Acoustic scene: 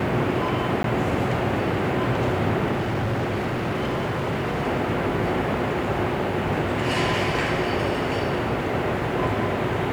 subway station